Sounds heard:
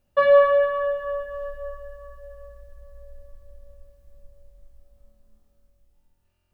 piano, keyboard (musical), musical instrument, music